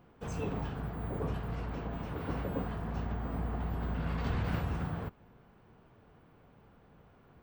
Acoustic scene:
bus